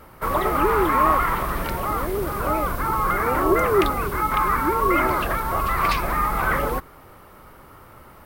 Lintuja merellä, kevät / Birds at sea in the spring, waterbirds, seabirds, intense sounds, lots of birds, eiderducks, long-tailed ducks, seagulls, also other birds, sounds of water
Paljon lintuja, haahkat, allit ja lokit ääntelevät kiihkeästi, myös muita lintuja. Veden ääniä, aaltoja ja tippoja.
Paikka/Place: Suomi / Finland / Hanko
Aika/Date: 13.05.2003
Sea, Tehosteet, Meri, Nature, Bird, Yleisradio, Spring, Soundfx, Alli, Birds, Luonto, Eiderduck, Vesi, Linnut, Finland, Lintu